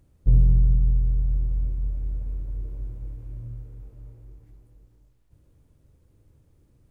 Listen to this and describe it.
Metal hit low big container medium